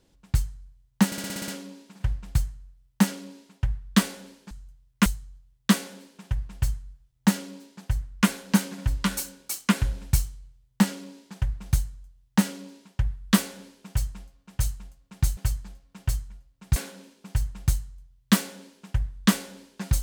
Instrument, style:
drum kit, hiphop